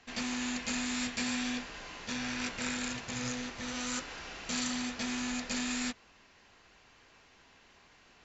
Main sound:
slide rail